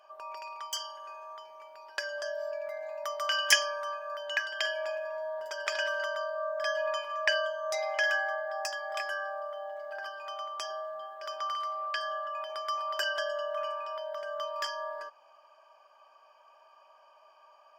Dull metal windchimes